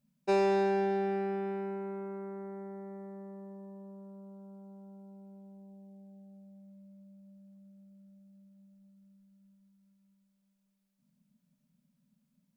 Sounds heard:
keyboard (musical), musical instrument, music